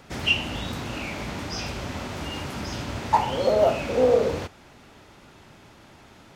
bird building02
Recorded at the Dallas Zoo, inside the Bird and Reptile Building. Calls from several bird species, including Superb Starling, Bali Starling, Collared Finchbill, Wompoo Fruit-dove, Red-bellied Woodpecker and an unknown bird. Also some movement from birds. The Superb Starling is the distant songbird throughout the recording, and it only sounds distant because it was behind glass.